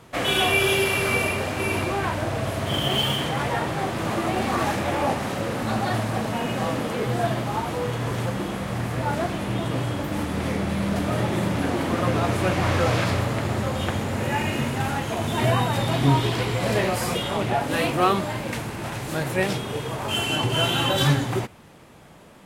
traffic medium throaty nearby covered sidewalk cavernous acoustic street market hall people and movement India
hall, market, movement, sidewalk, India, medium, traffic, cavernous, people, covered, throaty, street, nearby